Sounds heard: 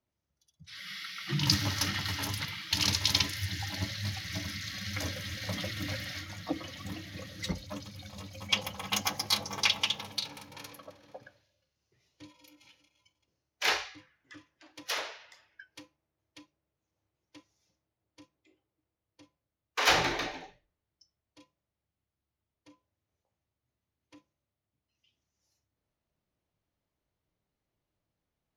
door open close, running water